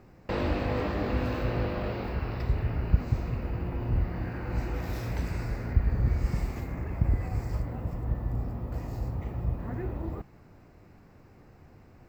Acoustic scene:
street